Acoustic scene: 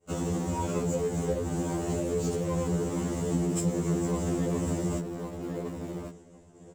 subway